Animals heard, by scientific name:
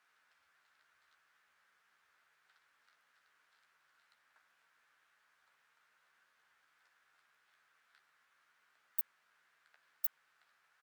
Leptophyes laticauda